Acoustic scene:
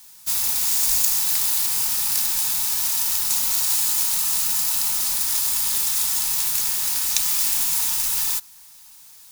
restaurant